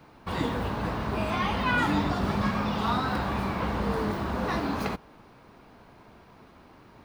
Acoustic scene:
park